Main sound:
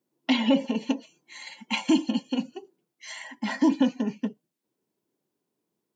laughter